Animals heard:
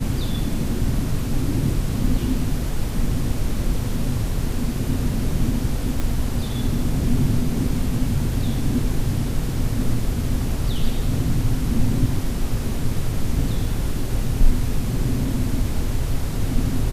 Blue-headed Vireo